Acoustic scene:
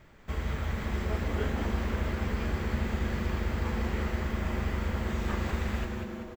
residential area